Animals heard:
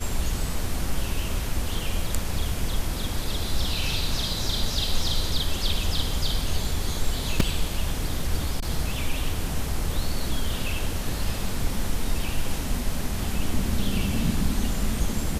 Blackburnian Warbler, Eastern Wood pewee, Ovenbird, Red-eyed Vireo